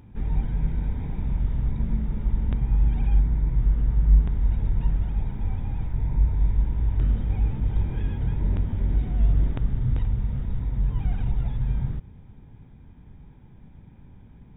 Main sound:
mosquito